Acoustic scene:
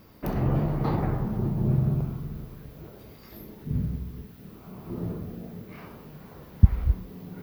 elevator